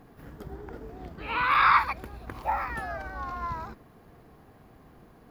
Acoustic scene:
park